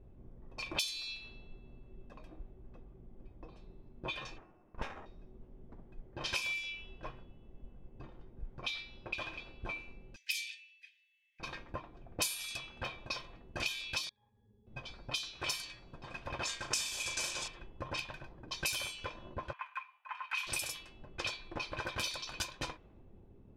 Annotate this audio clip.
a close up recording of popcorn popping in a metal pot on an open burner
close-up, loud, metal, open, popcorn, popping, pot, stove-top